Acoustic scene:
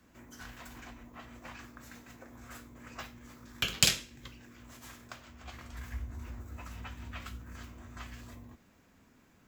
kitchen